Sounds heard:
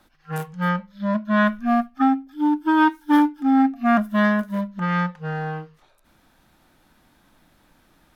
wind instrument and woodwind instrument, musical instrument, music